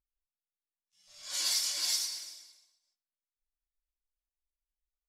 Weapon, Sword, Metal sword, Double swing, fast
Action, Sword, Weapon